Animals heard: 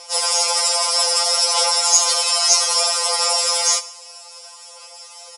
Black-capped Chickadee